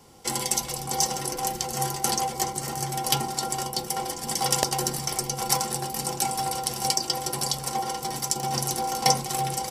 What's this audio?
Rain in Drain Pipe Gutter 4
drops, water, rain, weather, drainpipe, drip, dripping, gutter, raindrops, drips, raining, wet, drain